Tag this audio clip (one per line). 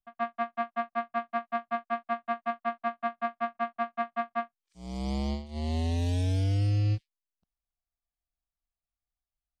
recharge
videogame
Halo
energy-shield
recarga
escudo
alarma
alarm
ciencia-ficcion
videojuego
escudo-energia
sci-fi
damage
shield